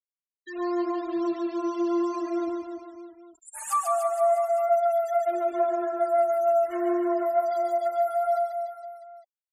Kaval Play 15
Recording of an improvised play with Macedonian Kaval
Acoustic, Instruments, Kaval, Macedonian